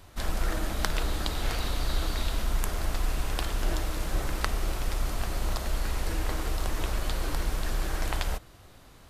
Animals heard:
Ovenbird